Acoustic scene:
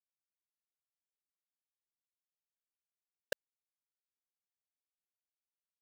cafe